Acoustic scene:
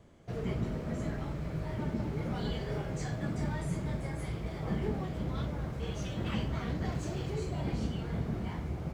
subway